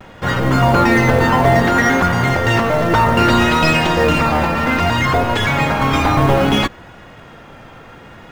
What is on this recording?
melody synth
I thought I'd contribute to this great site with this little melody I made by accident and have no use for.Reminds me of some old games due to the synth sound though the reverb gives it a more abstract/atmospheric feel.Hope you enjoy it!